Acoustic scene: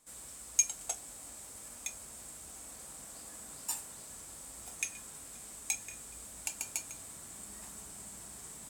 kitchen